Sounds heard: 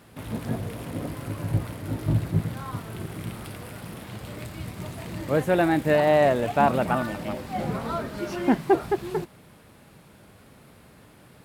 thunder, rain, water, thunderstorm